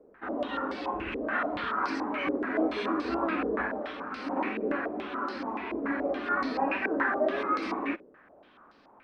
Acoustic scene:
restaurant